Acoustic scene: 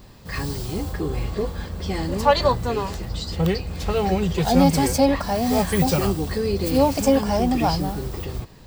car